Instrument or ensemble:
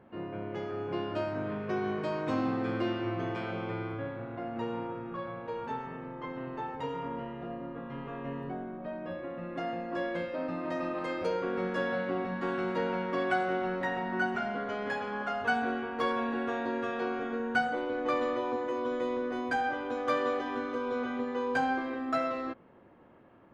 solo piano